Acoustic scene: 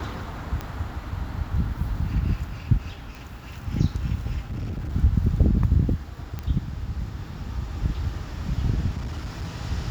street